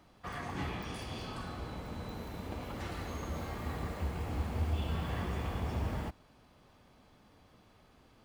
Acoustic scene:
subway station